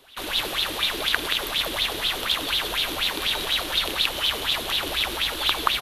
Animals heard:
Hawaii Amakihi